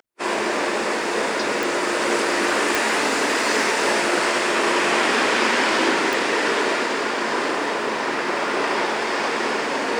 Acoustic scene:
street